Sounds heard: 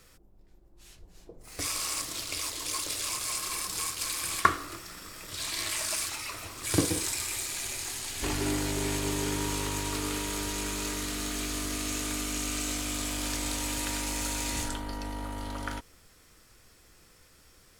coffee machine, running water